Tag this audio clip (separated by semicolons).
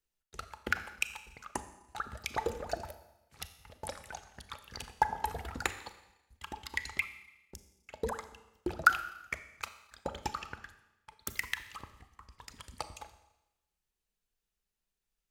bubble; sticky